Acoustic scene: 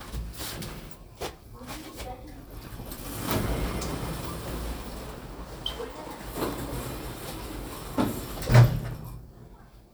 elevator